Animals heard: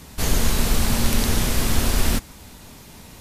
Nashville Warbler